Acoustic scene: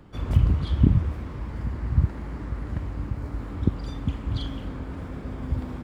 residential area